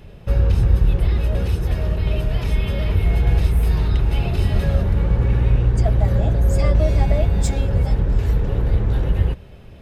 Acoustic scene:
car